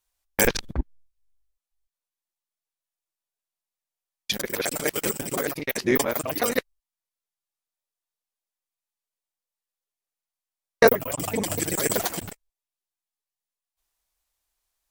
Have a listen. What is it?
Actual Pro Tools recording of cueing a Digibeta machine